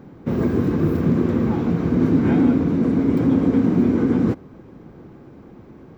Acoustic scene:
subway